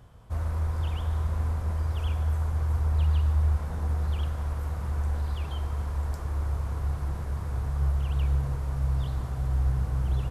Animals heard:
Red-eyed Vireo